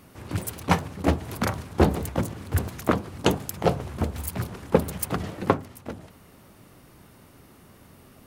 Running On Boardwalk
recorded on a Sony PCM D50
xy pattern